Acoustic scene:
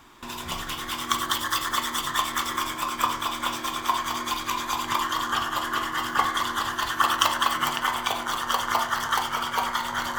restroom